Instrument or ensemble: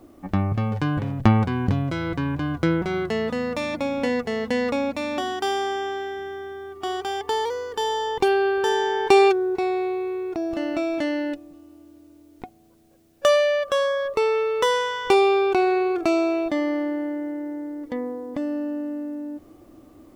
acoustic guitar